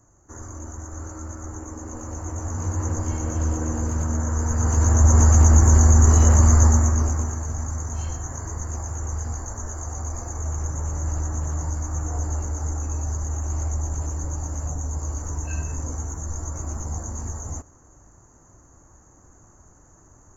Outside during the day ambience
Used for an outdoor Ambience noice.
general-noise, background-sound, background, ambience, atmosphere, soundscape